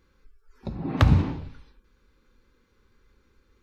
Wooden chair 5
Moving a wooden chair on a wooden floor.
{"fr":"Chaise en bois 5","desc":"Déplacement d'une chaise en bois sur du parquet.","tags":"chaise bois meuble bouger déplacer"}
table, moving, furniture, push, chair, wooden, wood